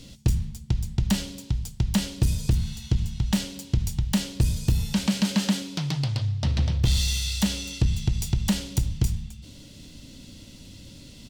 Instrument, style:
drum kit, hiphop